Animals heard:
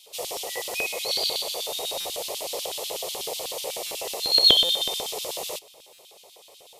Eastern Wood pewee, Wood Thrush